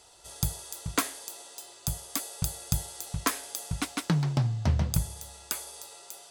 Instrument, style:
drum kit, rock